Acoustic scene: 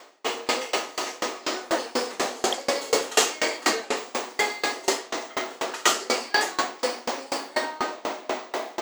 cafe